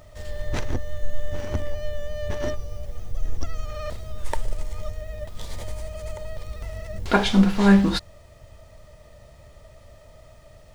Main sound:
mosquito